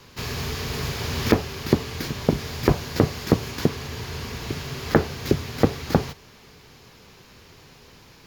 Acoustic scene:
kitchen